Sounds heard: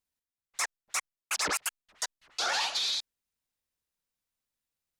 scratching (performance technique), musical instrument, music